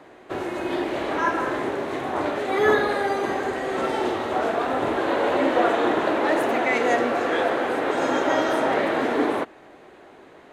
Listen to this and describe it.
London Museum Inside 1
London, inside a museum. Large hall, indistinguishable voices, footsteps, lots of people, high ambience noise.